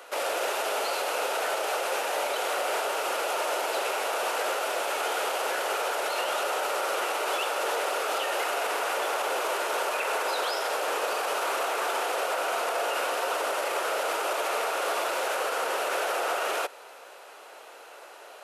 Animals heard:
unidentified bird